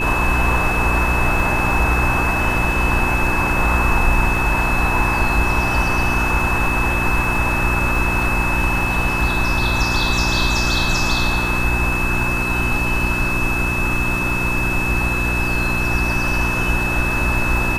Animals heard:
Black-throated Blue Warbler, Ovenbird